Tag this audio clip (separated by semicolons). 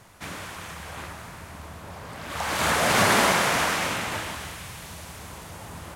beach; ocean; surf; water; waves